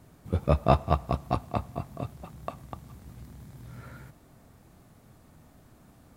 Muhuhuhaha Male Adult Laugh vampire psycho evil mean Dracula imp demon
Classic 'muhuhuhaaa' evil male laugh.